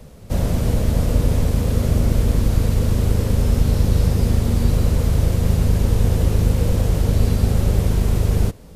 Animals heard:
Hermit Thrush, Magnolia Warbler